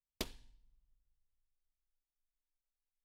Windows being broken with various objects. Also includes scratching.
breaking-glass, break, window, indoor